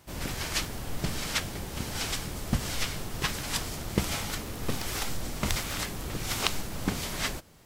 concrete 03a slippers walk
Walking on concrete: slippers. Recorded with a ZOOM H2 in a basement of a house, normalized with Audacity.
concrete, footstep, footsteps, slippers, steps, walk, walking